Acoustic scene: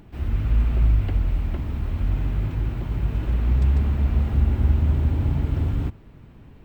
car